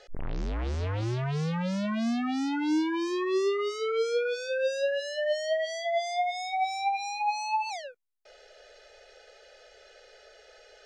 buildup square wahwah
Square buildup/rise made in Audacity with various effects applied. From a few years ago.
Rise, Square, Wahwah